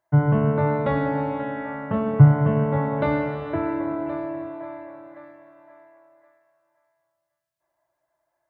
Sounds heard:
piano, keyboard (musical), musical instrument, music